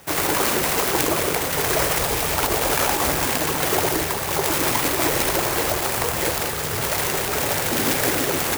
River Wandle - Shallow River Medium Flow
Recording of a medium paced shallow river made with a pair of NTG1s in XY arrangement into a Tascam DR-40. No processing other than a low cut to take off the worst of the rumbles and some editing to take off some bumps and gusts of wind.
Further notes:
There's a little traffic in the background. This is London.
The recording was made by hanging the mics by a rope over a bridge over the water - the panning, therefore, is allover the shop as they twist and turn all over the place.
It's not always very obvious but one of my cables was dodgy and every so often you can hear a quiet, high squeak, I think, because of this. Sorry.
field-recording, traffic